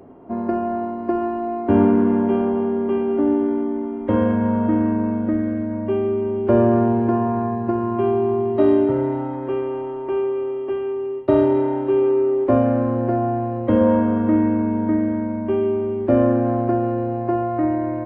piano loop 220727
A piano loop
music, piano